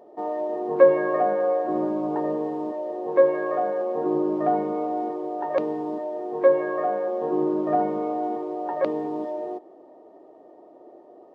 "Formatted for use in the Make Noise Morphagene. A piano which belonged to my great grandmother. This is from 1873 and sounds unbelievably lovely. Recorded with a dynamic mic going into a Doepfer A-119 and recorded by the Morphagene."
Note: we have re-formatted this sound to prevent distortion. The higher quality file will be here once it passes moderation:
field-recording, morphagene, mgreel, mylarmelodies, vintage-instrument, piano